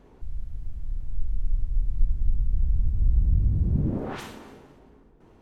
part of drumkit, based on sine & noise